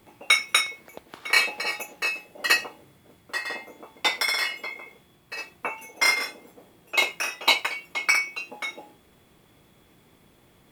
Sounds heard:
chink and clink, glass